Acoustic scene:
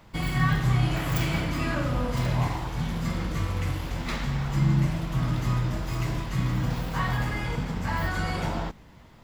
cafe